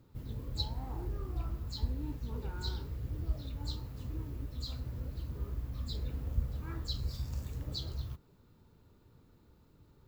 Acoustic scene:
park